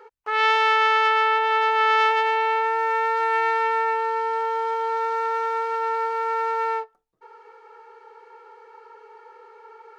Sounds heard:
trumpet, brass instrument, musical instrument, music